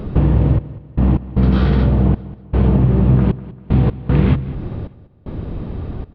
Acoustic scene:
elevator